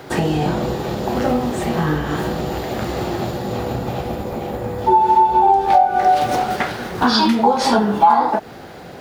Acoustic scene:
elevator